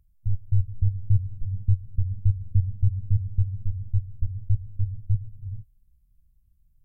HITTING MICROPHONE 01
sonido de golpe sobre la cabeza del micrófono